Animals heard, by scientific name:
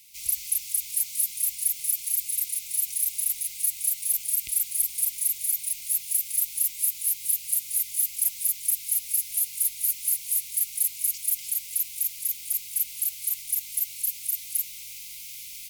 Pholidoptera stankoi